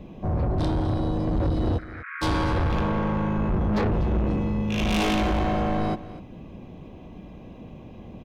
Ebow drone multi
Three different sounds I have recorded, played together in a software sampelplayer. Sounds recorded with ZOOM H1.
atmosphere, dark, deep, drone, ebow, effect, electro, electronic, experimental, field-recording, fx, multi-sampled, noise, pad, sound-design, sound-effect, soundscape, space